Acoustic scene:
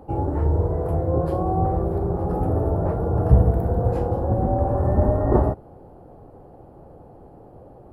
bus